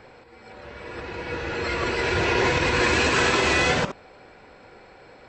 reverse fx 11
just some reverse